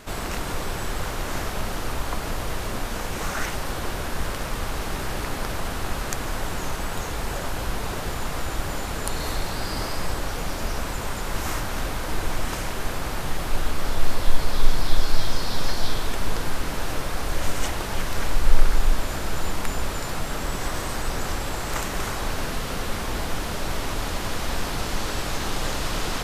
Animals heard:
Black-throated Blue Warbler, Blackburnian Warbler, Golden-crowned Kinglet, Ovenbird